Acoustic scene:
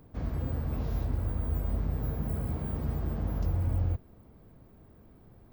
bus